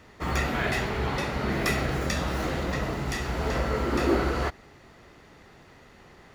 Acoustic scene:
crowded indoor